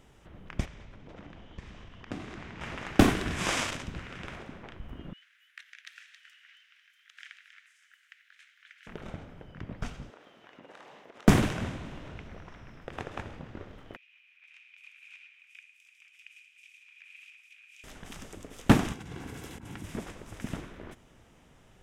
Fireworks going off in various places within Santa Ana recorded with Roland CS-10EM Binaural Microphones/Earphones and a Zoom H4n Pro. No Post-processing added.
ambient, bang, binaural, binauralrecording, binauralrecordings, bomb, boom, exploding, explosion, explosions, explosive, fieldrecord, field-recording, fieldrecording, fire-crackers, firecrackers, firework, fire-works, fireworks, fourth-of-july, kaboom, loud, new-year, newyear, newyears, rocket, rockets